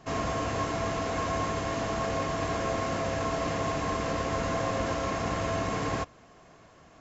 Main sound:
fan